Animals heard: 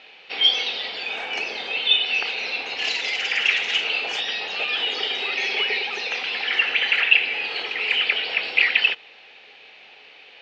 Hawaii Amakihi, Iiwi, Omao, Red-billed Leiothrix